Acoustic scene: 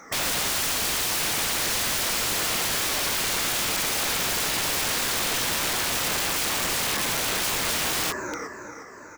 subway